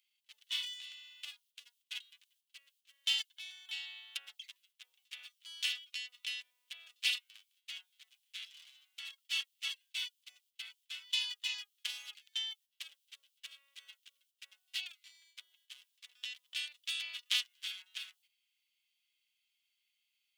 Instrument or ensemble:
acoustic guitar